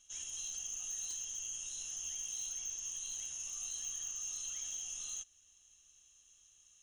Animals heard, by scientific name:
Leptodactylus fuscus